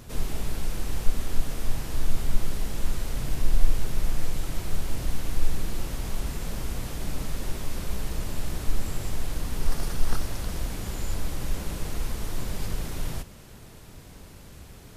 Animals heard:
Brown Creeper